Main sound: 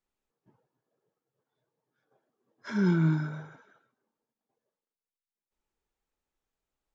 sigh